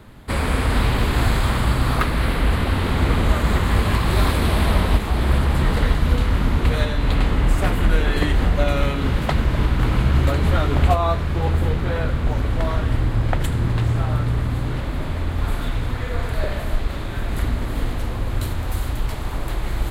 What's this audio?
Old Street - Policeman on the beat
ambiance, ambience, ambient, atmosphere, background-sound, city, field-recording, general-noise, london, soundscape